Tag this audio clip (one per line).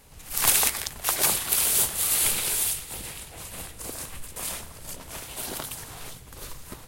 nature
field-recording
steps